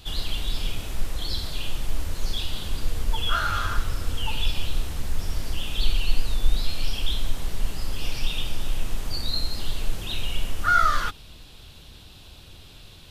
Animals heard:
American Crow, Eastern Wood pewee, Red-eyed Vireo